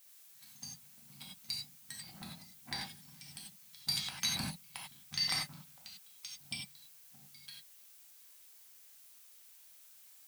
Wind chimes
chimes, night, wind, wind-chimes